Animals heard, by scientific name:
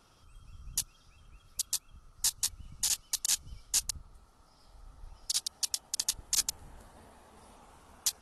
Magicicada cassini